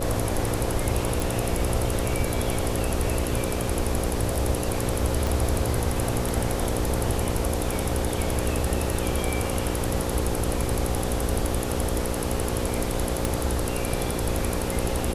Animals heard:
Baltimore Oriole